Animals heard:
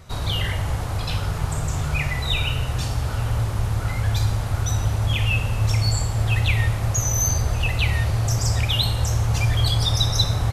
Gray Catbird